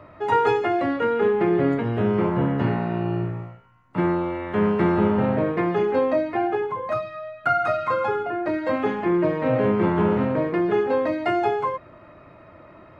Practice Files from one day of Piano Practice (140502)
Piano, Practice